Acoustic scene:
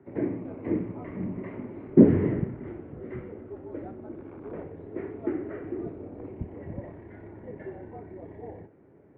residential area